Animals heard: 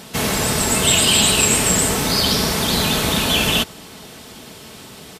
Black-and-white Warbler, Red-eyed Vireo